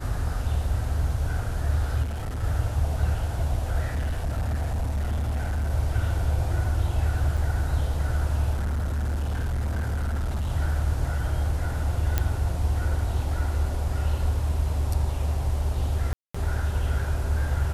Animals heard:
American Crow